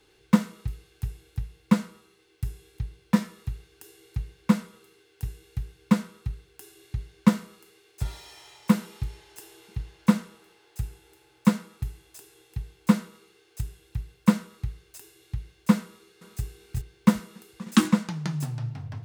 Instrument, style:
drum kit, rock